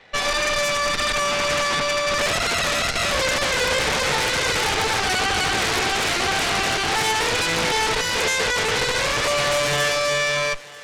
Chopped up pieces of a guitar solo stripped from a multritrack recording of one of my songs. Rogue electric strat clone through Zoom guitar effects.
environmental-sounds-research, solo, electric, guitar